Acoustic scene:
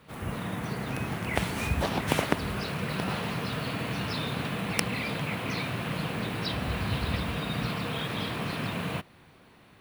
park